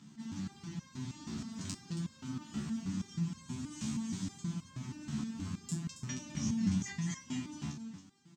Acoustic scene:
car